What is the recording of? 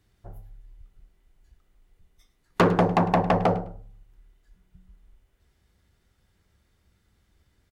Knocking on door.
door, knocking-door, knocking-on-door, knock, knocking